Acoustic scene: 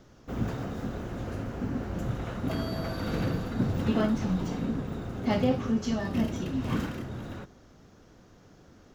bus